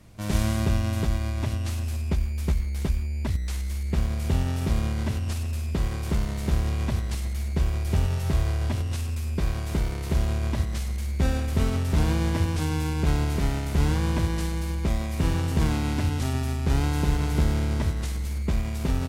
8-bit Brisk Music Loop
This is an 8-bit music loop made in Famitracker using the VRC6 chip expansion. The music loops from about 0:12 to 0:40.
battle, chiptune, video-game, music, video, retro, fast, loop, chip, brisk, 8-bit, game